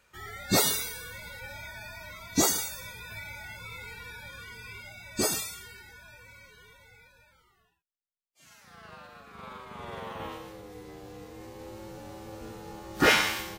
This is a digital field recording of my bulldogge barking. It was edited with GRM tools, creating a warp effect.
bark, bulldog, bulldogge, dog, GRM, GRM-tools, warp